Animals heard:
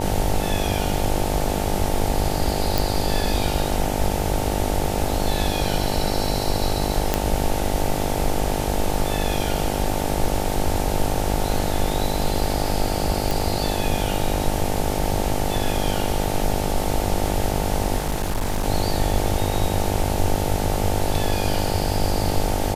Blue Jay, Eastern Wood pewee, Pine Warbler